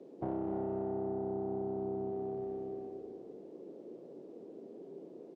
Acid Bass: 110 BPM C2 note, not your typical saw/square basslines. High sweeping filters in parallel Sampled in Ableton using massive, compression using PSP Compressor2 and PSP Warmer. Random presets, and very little other effects used, mostly so this sample can be re-sampled. 110 BPM so it can be pitched up which is usually better then having to pitch samples down.
synth, dub-step, bpm, acid, hardcore, noise, porn-core, glitch-hop, synthesizer, electro, effect, rave, bounce, processed, techno, sound, 808, trance, house, dance, 110, electronic, sub